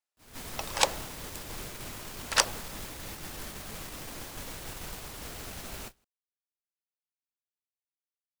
The sound of a door lock
being applied and undone, respectively.
door, close